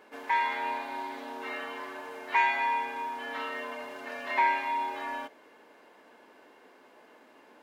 I recorded this sound on my sony handycam outside a nearby church in salzwedel, Germany.this is my first upload on this site.